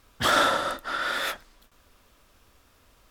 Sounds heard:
breathing, respiratory sounds